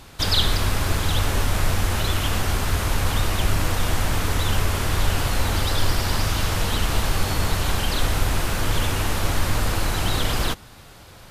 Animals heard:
Black-throated Blue Warbler, Ovenbird, Red-eyed Vireo